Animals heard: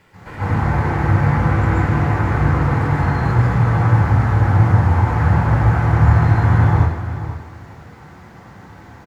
Black-capped Chickadee